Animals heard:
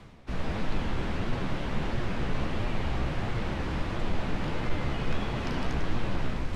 Hermit Thrush